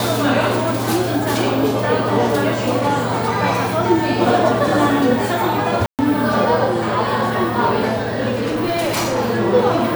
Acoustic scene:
crowded indoor